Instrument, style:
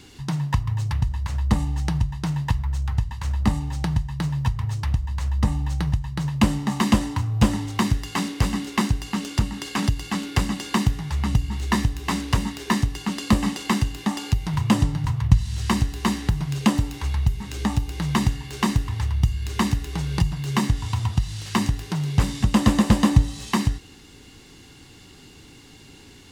drum kit, latin